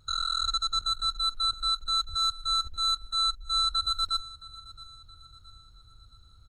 Found this little digital oracle at Wal-Mart.
You'd ask a question and press a button. Lights flashed and it made
this sound before lighting up next to your answer: yes no, maybe
definitely, no clear answer. I recorded it and edited it slightly with
a simple lapel mic.
beep, electronic, oracle, toy